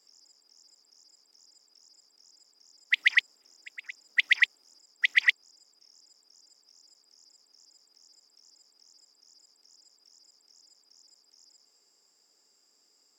a ix of a quail with crickets and enough time to fade in and out of crickets
aodsigpoiuerhgpsiuoghpoiu, idfughsperiughspriough, anp